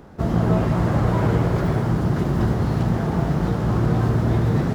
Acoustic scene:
subway